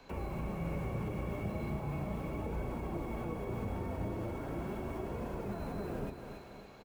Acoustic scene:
subway station